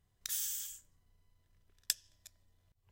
The sound of me opening a can of soda.